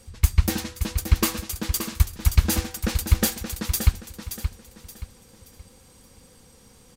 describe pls
funk acoustic drum loops
loops, acoustic, drum, funk